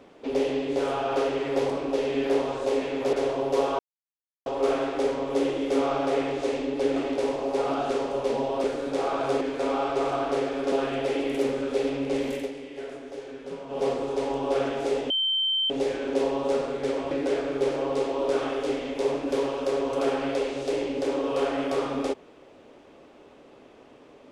Recorded in Osaka Shitennoji Temple, 19.07.2013. All monks sing together in a rhythmic way accompanied by mokugyo strokes on each syllabe. Recorded with internal mics of Sony PCM-M10.